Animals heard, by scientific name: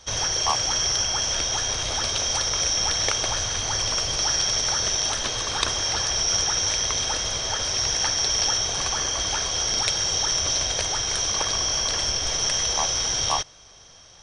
Leptodactylus notoaktites